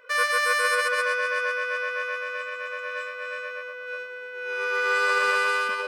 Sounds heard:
harmonica, musical instrument, music